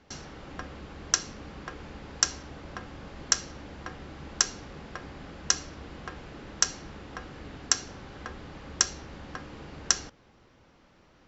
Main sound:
valve